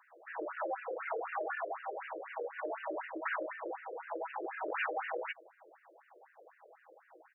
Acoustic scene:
cafe